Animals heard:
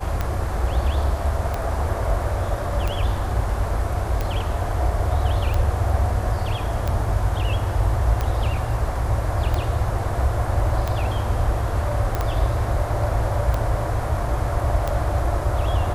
Red-eyed Vireo